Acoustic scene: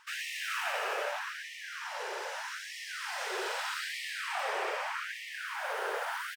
street